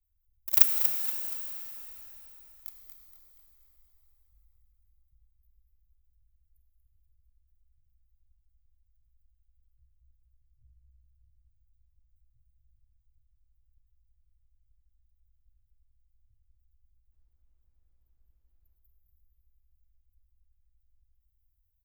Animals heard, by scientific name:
Metrioptera brachyptera